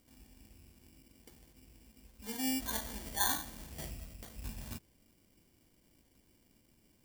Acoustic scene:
elevator